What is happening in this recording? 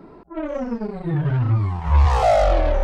Rise and fall harmor
a riser/faller created in harmor in FL studio.
harmor, heavy, Electronic, Fall